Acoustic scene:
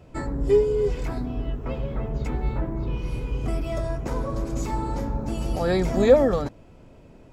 car